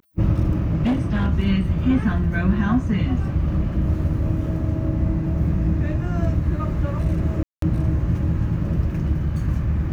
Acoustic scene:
bus